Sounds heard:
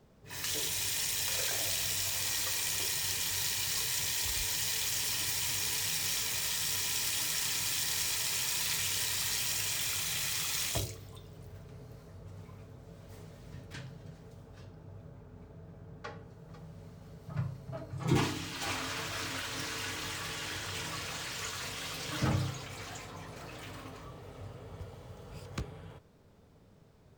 running water, toilet flushing